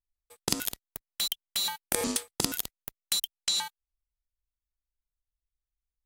Elctroid 125bpm04 LoopCache AbstractPercussion
Abstract Percussion Loops made from field recorded found sounds
Abstract, Loops, Percussion